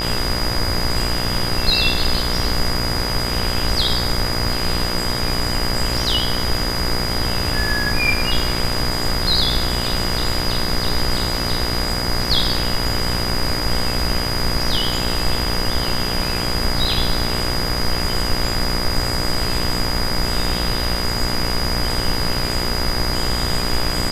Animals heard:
Blue-headed Vireo, Hermit Thrush, Ovenbird, Red-eyed Vireo, Scarlet Tanager